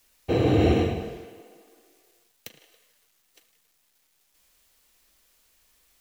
signalsounds for dark scary sound design